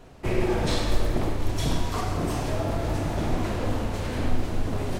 enviroment hospital
You can hear the environment of a Clínic Hospital corridor from Barcelona.